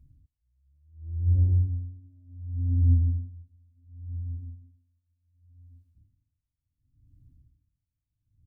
rnd moan30
ambient organic moan sound
ambience, organic, ambient, moan, atmosphere, outdoor, dark, random, horror